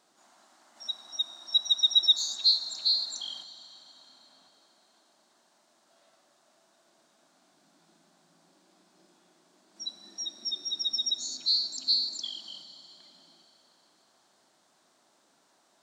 One of my favorite bird songs, the Song Sparrow. I recorded this proud guy in a stand of cattails near a small lake.
Recorder: Zoom H4-N
Microphone: Rode NTG-2
nature, field, song-sparrow, forest, woods, field-recording